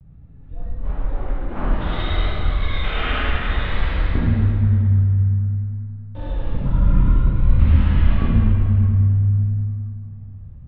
EMBOULE sadia 2015 2016 GREMLINSLOUGHS
I first created a sound,on risset dum basis, then changed the height, plus, I added reverb and integrated echo for more resonance.
fun, Laughs